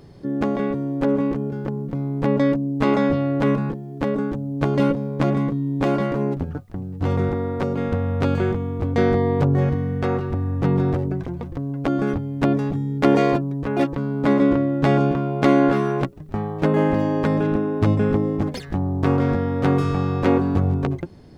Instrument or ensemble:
acoustic guitar